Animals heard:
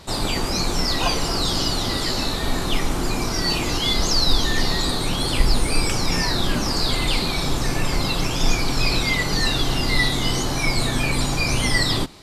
Yellow-backed Oriole